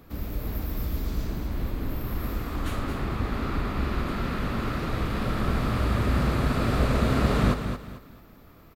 Tramway underground
Down at the tubestation at midnight... well, in Hannover/Germany the tramway goes underground in the city center. This clip was recorded on the 06.12.2005 at Aegi station,using the Soundman OKM II and a Sharp IM-DR 420 MD recorder. The tram arrives and leaves shortly after with not so many people about.
binaural, field-recording, tram, underground